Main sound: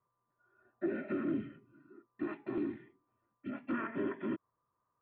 throat clearing